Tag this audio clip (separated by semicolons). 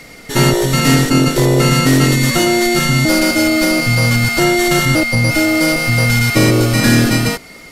bent; circuit; keyboard; yamaha-psr-12